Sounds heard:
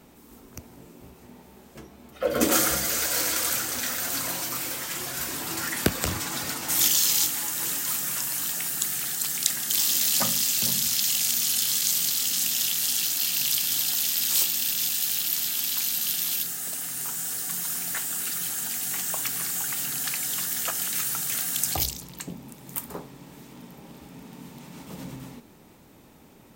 running water, toilet flushing